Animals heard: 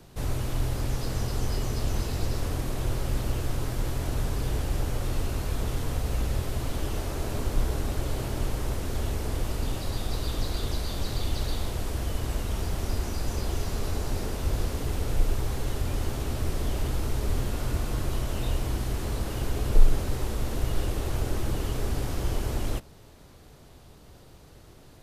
Nashville Warbler, Ovenbird